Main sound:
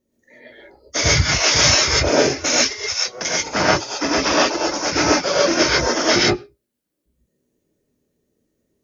sniff